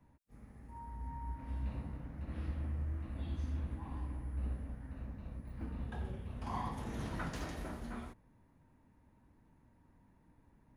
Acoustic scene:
elevator